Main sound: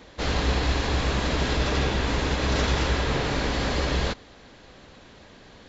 fan